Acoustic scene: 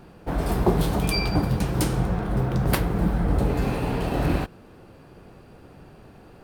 elevator